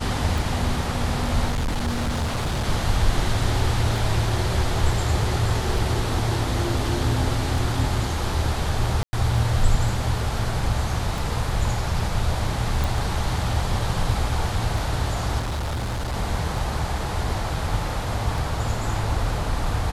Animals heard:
Black-capped Chickadee